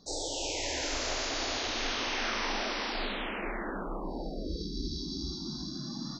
I took a random image I made based off of a cool pattern, edited it to have random dots and lines in certain places and put it into the VirtualANS. It sounds like some crazy alien technology doing its job.